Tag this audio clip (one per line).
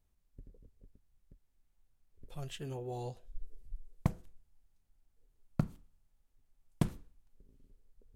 punch
wall